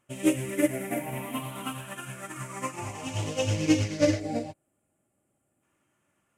Chopped choir vox with delay and flanged fx
bass, beat, distorted, distortion, flange, hard, phase, progression, strings, synth, techno, trance